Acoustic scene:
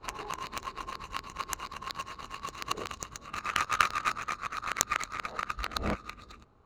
restroom